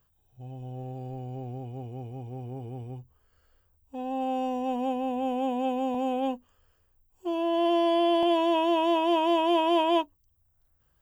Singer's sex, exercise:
male, long tones